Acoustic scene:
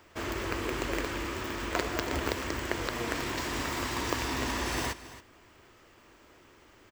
street